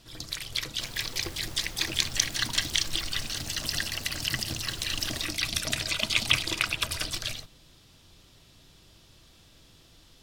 Sink Water Drips Various
Various speeds of water dripping from the tap into the sink.
Recorded with Sony TCD D10 PRO II & Sennheiser MD21U.
drip, water, metallic, tapping, watery, dripping, sink, drips, wet, tap